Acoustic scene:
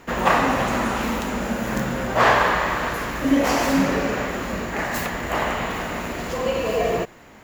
subway station